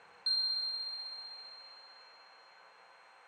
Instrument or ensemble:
piano